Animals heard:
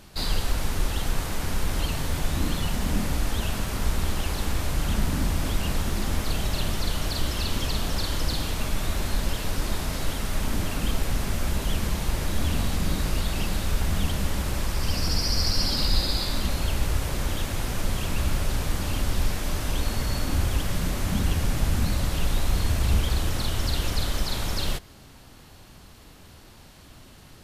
Black-throated Green Warbler, Eastern Wood pewee, Ovenbird, Pine Warbler, Red-eyed Vireo